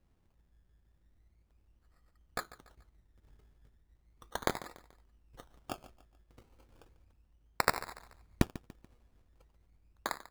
Little pills splay out onto a wooden desk. The act of picking up the pills and being dropped in has also been recorded.
Equipment: SD552 & Sennheiser MKH50